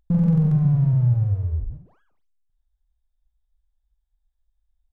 Attack Zound-07
Similar to "Attack Zound-04" but with a longer decay and something weird at the end. This sound was created using the Waldorf Attack VSTi within Cubase SX.